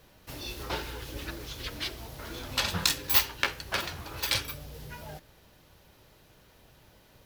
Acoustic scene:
restaurant